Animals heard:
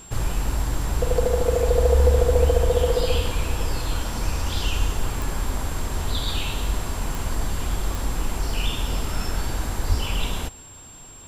American Robin, Black-throated Blue Warbler, Black-throated Green Warbler, Pileated Woodpecker, Red-eyed Vireo